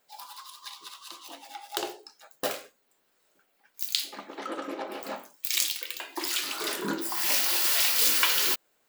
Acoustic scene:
restroom